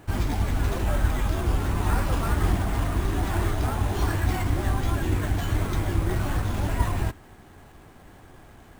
HK Outdoor Restaurant
Mono recording of ambience near a outdoor sea food restaurant in Sai Kung, Hong Kong. It is located very near to the coast, so a little wave sound maybe heard. Recorded on iPod Touch using a capsule mic with iProRecorder Application.